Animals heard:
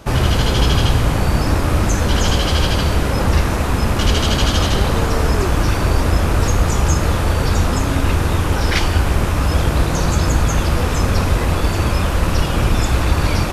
Ringed Kingfisher, Rufous-capped Warbler